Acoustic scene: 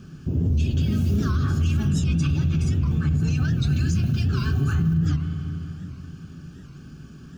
car